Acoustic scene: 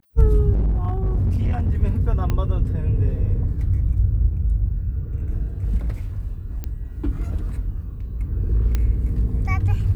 car